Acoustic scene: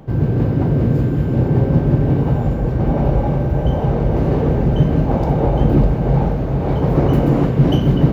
subway